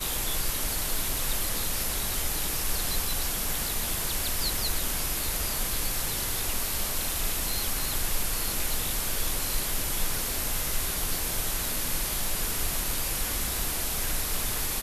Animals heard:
Eurasian Skylark